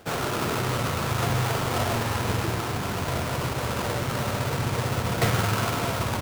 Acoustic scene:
residential area